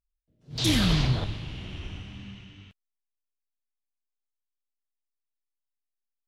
1 Audio Track
Energy-type explosion or blast sound created using microphone, 4 voice layers and multiple effects.
blast, laboratory, laser, space-war, sweep